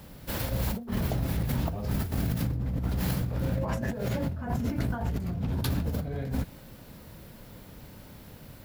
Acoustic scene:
elevator